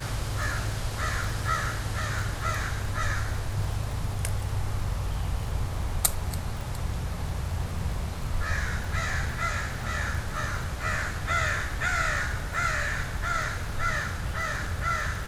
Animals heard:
American Crow